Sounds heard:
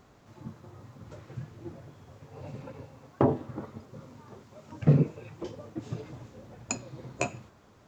cutlery dishes